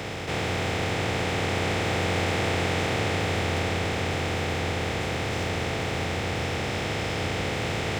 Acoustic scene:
subway